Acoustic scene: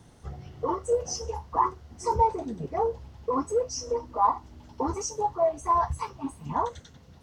bus